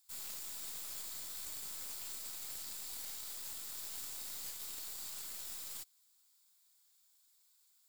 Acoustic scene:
restroom